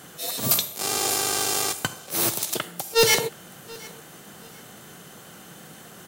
Computer Gibberish 1
This sound or sounds was created through the help of VST's, time shifting, parametric EQ, cutting, sampling, layering and many other methods of sound manipulation.
๐Ÿ…ต๐Ÿ† ๐Ÿ…ด๐Ÿ…ด๐Ÿ†‚๐Ÿ…พ๐Ÿ†„๐Ÿ…ฝ๐Ÿ…ณ.๐Ÿ…พ๐Ÿ† ๐Ÿ…ถ
electronic, lo-fi, sound-design, synth, glitch, electric, future, digital, noise, strange